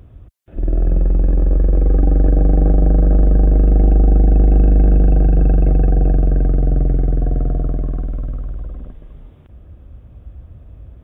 Monster Long Rumble 3
A long monster rumble.
fantasy, monster, long, rumble, creature